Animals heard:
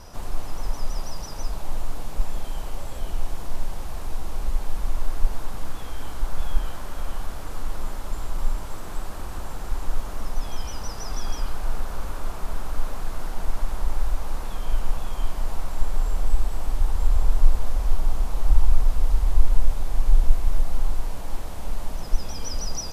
Blue Jay, Golden-crowned Kinglet, Yellow-rumped Warbler